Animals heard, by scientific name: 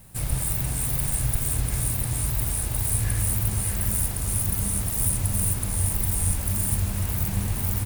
Chorthippus mollis